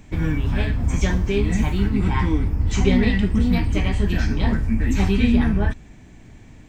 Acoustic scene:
bus